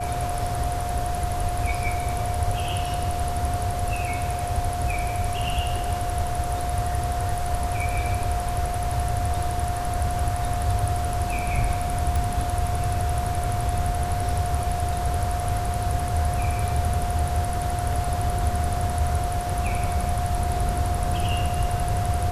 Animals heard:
Baltimore Oriole